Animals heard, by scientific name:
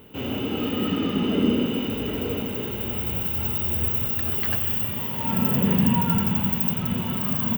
Diceroprocta grossa